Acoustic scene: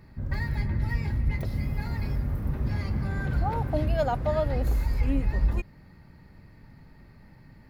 car